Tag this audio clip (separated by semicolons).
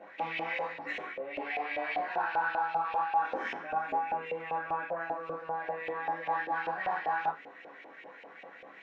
Mekong; Buddha; holy; field-recording; Monk; river; prayer; scripture; meditation; sensaikharam; Buddhism; Asia; chant; UNESCO; religion; Wat; temple; Laos; Sene; Luang; monastery; Lao; Luang-Prabang; Theravada; Prabang; Monks; pray; recite